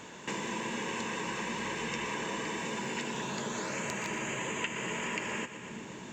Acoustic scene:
car